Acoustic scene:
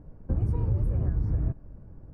car